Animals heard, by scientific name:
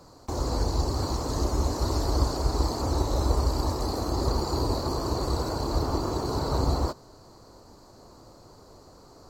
Nemobius sylvestris